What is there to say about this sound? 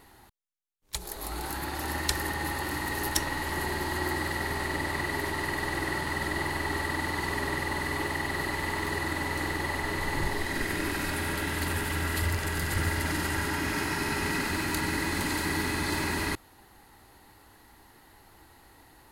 Super 8 mm projector
Sound recording of a real super8 mm projector starting, without the reel running through it. Recording has different stereo scapes
8mm, cinema, clean, film, movie, project, projector, reel, rhythm, s8, silent-film, super8